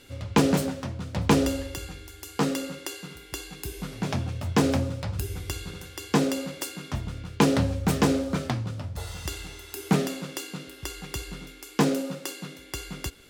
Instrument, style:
drum kit, afrocuban